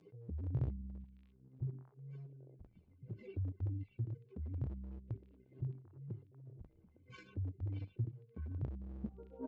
harriaccousticloop2120bpm Hello Mix
put that in here and made a nice loop. bass by harri, just search the username